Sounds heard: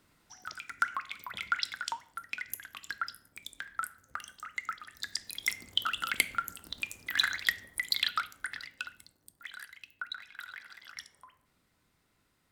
raindrop, rain, water